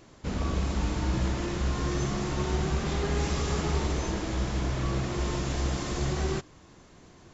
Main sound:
fan